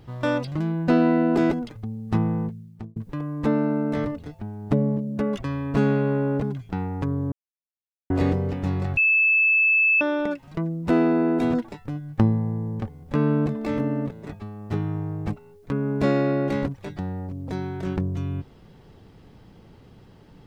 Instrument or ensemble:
acoustic guitar